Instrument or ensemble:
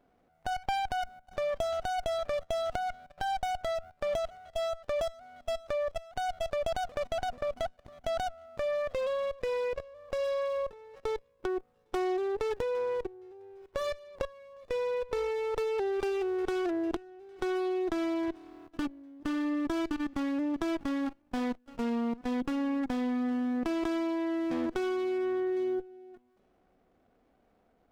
acoustic guitar